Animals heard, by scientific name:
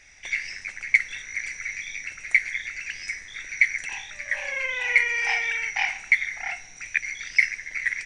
Boana raniceps, Dendropsophus minutus, Leptodactylus podicipinus, Physalaemus albonotatus, Pithecopus azureus